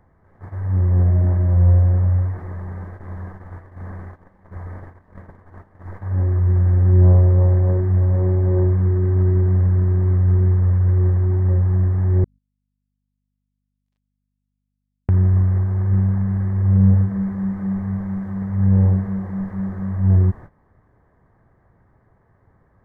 cymbal lo02
A few very strange tracks, from a down-pitched cymbal.